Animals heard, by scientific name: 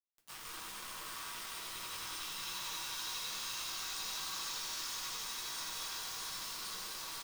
Neotibicen tibicen